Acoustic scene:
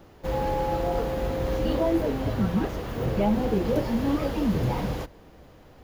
bus